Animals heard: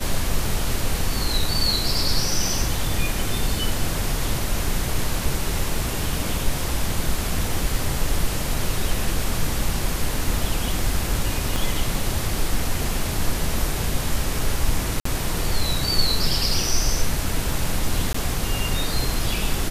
Black-throated Blue Warbler, Hermit Thrush, Red-eyed Vireo